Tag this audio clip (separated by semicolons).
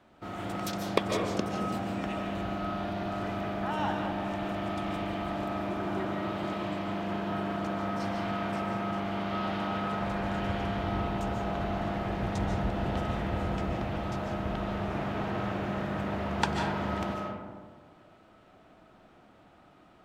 people; ambience; tennis